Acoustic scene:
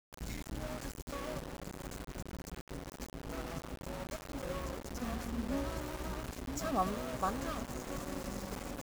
car